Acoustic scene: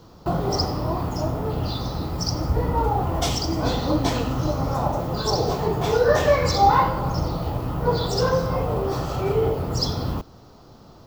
residential area